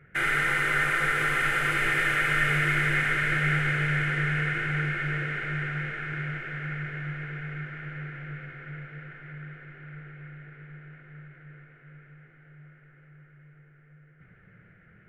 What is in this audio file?
Light and beauty from deep space. Created using Metaphysical Function from Native Instrument's Reaktor and lots of reverb (SIR & Classic Reverb from my Powercore firewire) within Cubase SX. Normalised.
ambient, deep, drone, soundscape, space